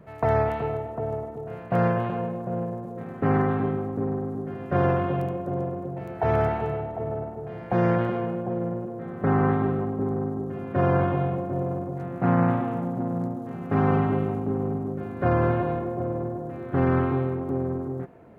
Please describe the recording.
Korg Minilogue with vinyl distortion and grain delay
boc, melancholy, synth, boards, rythmic, loop, korg, analog